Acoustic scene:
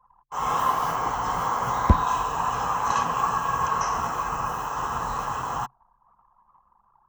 park